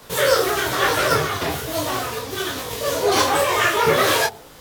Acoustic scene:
crowded indoor